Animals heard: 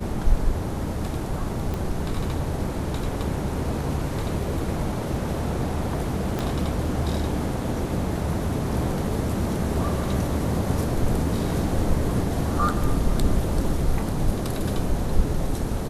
Canada Goose